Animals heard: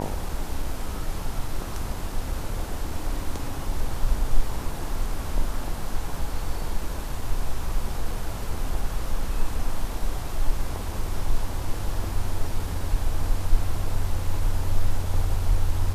Black-throated Green Warbler